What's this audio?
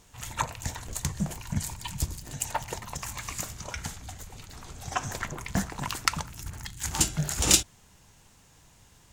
Dog Eating from Bowl
Staffordshire Bull Terrier eating minced meat from metal bowl.
Recorded with Sound Devices 722 and Sennheiser MKH20/30 in MS.
Converted to XY.